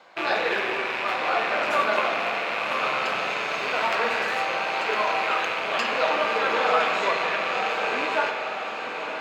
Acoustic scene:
crowded indoor